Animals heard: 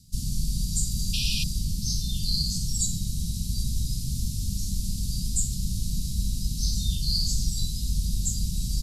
Orange-billed Nightingale-Thrush